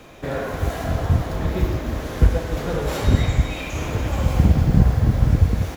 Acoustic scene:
subway station